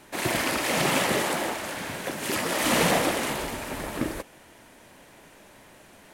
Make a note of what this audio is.
Sea Waves 03
beach, field-recording, sea, waves